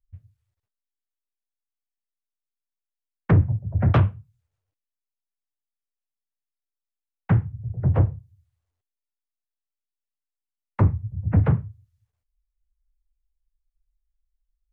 Bass Drum Fx1
A bass drum hit with mallet. Recorded with an AT2020 through a fast track. Edited in Ableton.